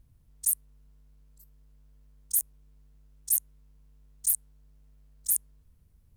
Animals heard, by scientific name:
Eupholidoptera uvarovi